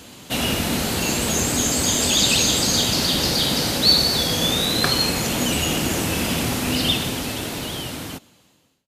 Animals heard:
Black-and-white Warbler, Eastern Wood pewee, Ovenbird, Red-eyed Vireo